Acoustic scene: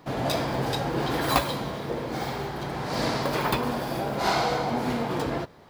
restaurant